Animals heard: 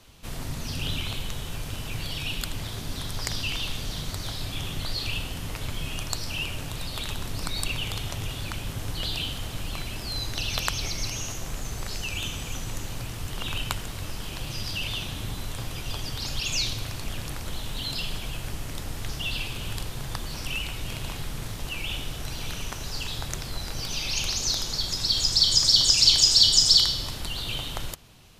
Black-and-white Warbler, Black-throated Blue Warbler, Chestnut-sided Warbler, Ovenbird, Pine Warbler, Red-eyed Vireo